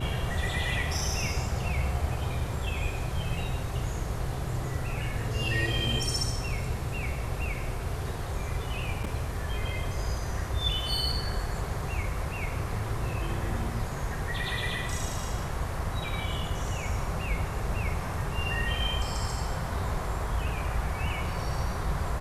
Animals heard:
American Robin, Wood Thrush